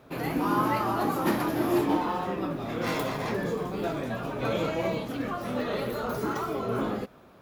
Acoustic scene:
restaurant